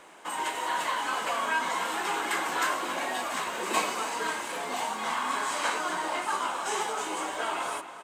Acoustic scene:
restaurant